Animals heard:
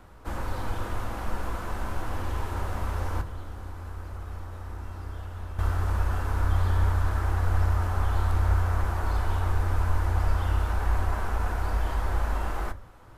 Red-breasted Nuthatch, Red-eyed Vireo